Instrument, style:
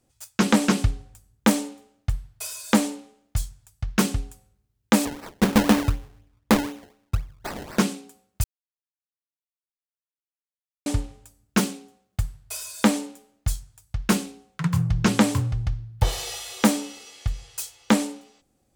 drum kit, funk